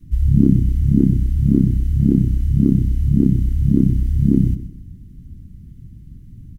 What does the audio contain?
Tention Builder
a slow bass wobble. sound created on my Roland Juno-106